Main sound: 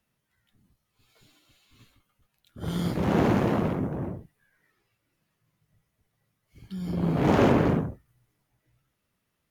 sigh